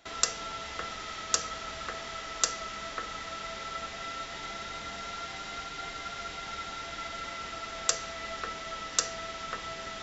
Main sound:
valve